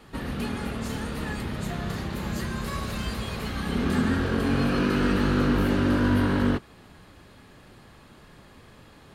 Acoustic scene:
street